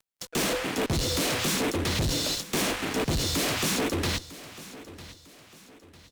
Pop/Hip Hop/Big Beat style drum beat made in FL Studio.
110, Drum-Loop, Big-beat